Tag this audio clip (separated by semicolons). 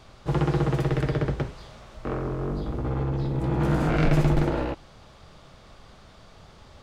creaky; door; noisy; outside